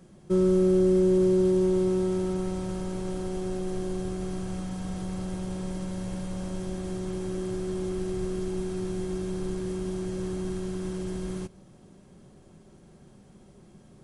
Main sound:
piano